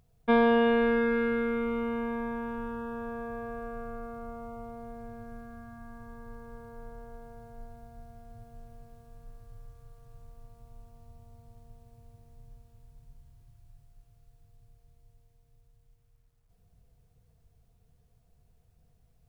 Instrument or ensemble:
grand piano